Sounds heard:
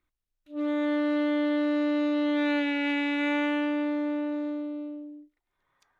wind instrument and woodwind instrument, musical instrument, music